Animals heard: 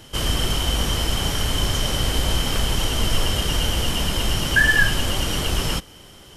Long-tailed Manakin